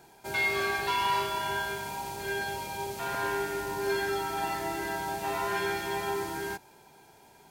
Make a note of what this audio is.
recording of the daily morning bells in an old German town at 6 a.m. nearly without traffic.
campanas, churchbell, glocke